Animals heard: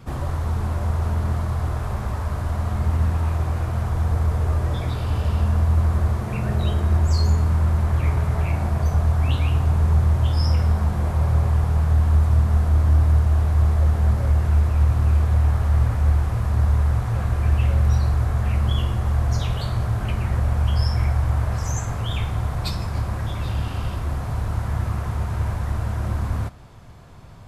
Gray Catbird, Red-winged Blackbird, Song Sparrow